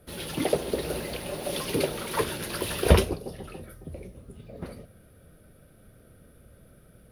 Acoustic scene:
kitchen